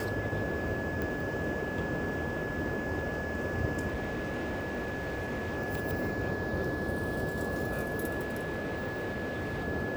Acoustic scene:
park